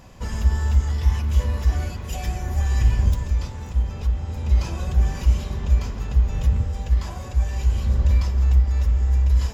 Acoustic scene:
car